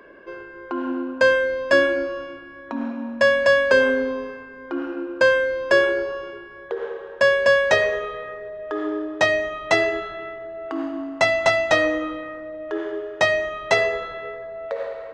My Song 11
Smooth rap melody.
It’s T0X1C!